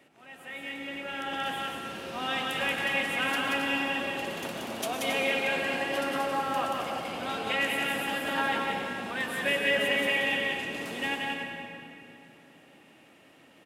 0393 Watch seller
Watch seller in japanese, sweeper, people walking and talking. Subway. Music in the background.
20120807
seller, japanese, sweeper